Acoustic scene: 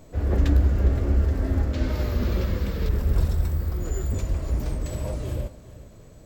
bus